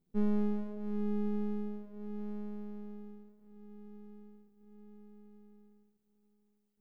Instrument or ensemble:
folk harp